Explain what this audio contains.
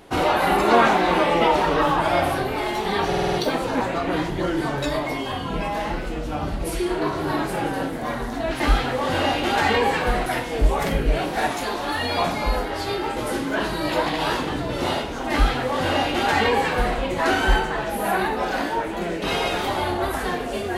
ambience - restaurant
The ambience in a busy restaurant.
People, Restaurant